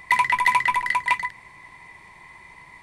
b4-bandung-angklung vib
toy angklung (wooden shaken percussion) from the Selasar Sunaryo artspace in Bandung, Indonesia. tuned to western 12-tone scale. recorded using a Zoom H4 with its internal mic.
sundanese, angklung, percussion, indonesia, bamboo, wooden, hit